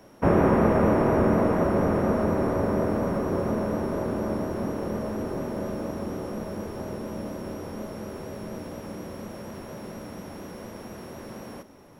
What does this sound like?
ill wind
A cold wind made purely with synth sounds - part of my Strange and Sci-fi pack which aims to provide sounds for use as backgrounds to music, film, animation, or even games.
synth, noise